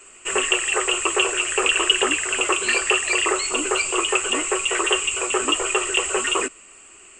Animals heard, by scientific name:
Boana bischoffi, Boana faber, Dendropsophus minutus, Leptodactylus latrans, Sphaenorhynchus surdus